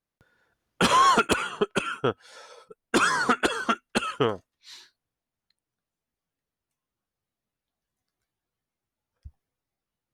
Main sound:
cough